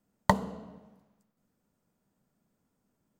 Recordings of different percussive sounds from abandoned small wave power plant. Tascam DR-100.
fx, field-recording, plastic, percussion